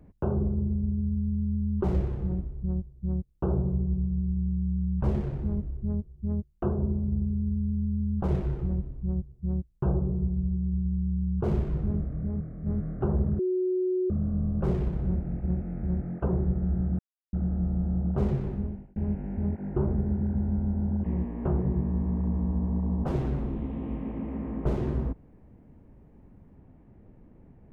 Atmospheric industrial loop #2
You can use this loop for any of your needs. Enjoy. Created in JummBox/BeepBox.